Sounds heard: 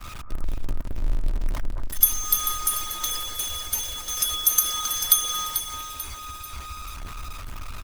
bell